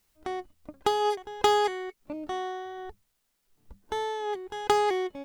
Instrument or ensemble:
acoustic guitar